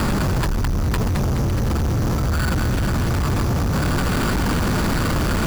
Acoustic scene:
car